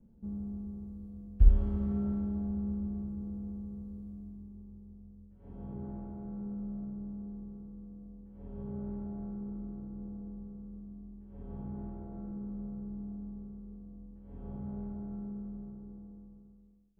Dark Bells
sound-design, bells